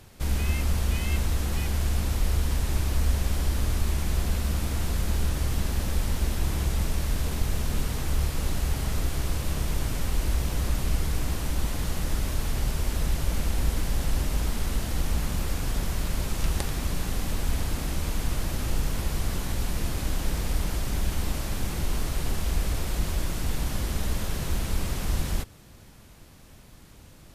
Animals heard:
Red-breasted Nuthatch